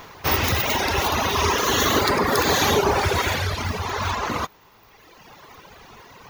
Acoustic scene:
street